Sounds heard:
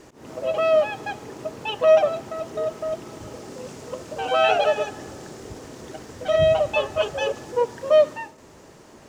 bird vocalization and bird call and bird song, bird, wild animals, animal